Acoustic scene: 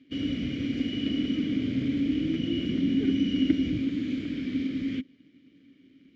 residential area